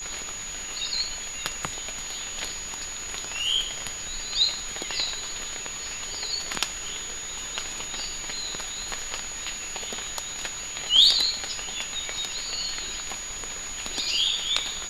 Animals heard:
Hawaii Amakihi, Iiwi, Warbling White-eye